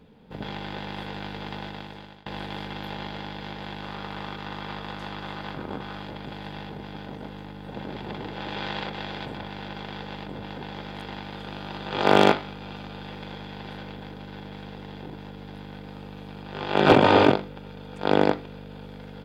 humming noise and other noises made by my vintage Telefunken valve radio.
hum, valve-radio, flickr, telefunken, antique